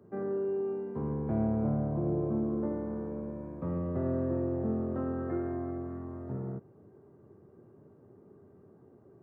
cinematic grand piano mess gdfc
more messing about on a piano in G D F C